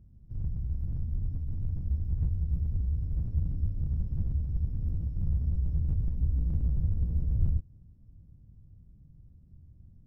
Simply some seconds of harmony, that's all. click.
bass, nice, relaxing, scifi, tool, universal, usage